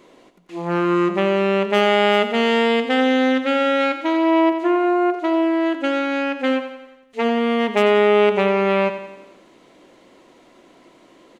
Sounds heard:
wind instrument and woodwind instrument, musical instrument, music